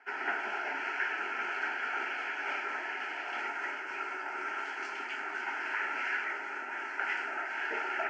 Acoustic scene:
restroom